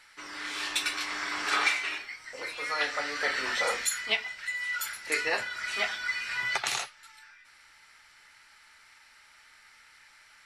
making duplicate keys 050111
05.01.2011: about 12.00. Gwarna street (exactly in the middle of the city of Poznan in Poland). short recording from duplicate keys workshop (a little one). the sound of the duplicating machine.